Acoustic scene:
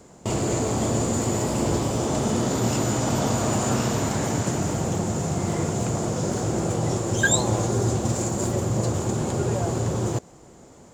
subway station